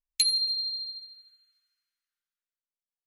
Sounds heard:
bicycle bell, bicycle, vehicle, alarm, bell